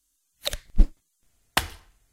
Crossbow Shot
A crossbow being shot and hitting it's mark.
bolt, crossbow, shot